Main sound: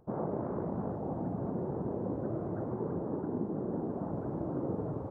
wind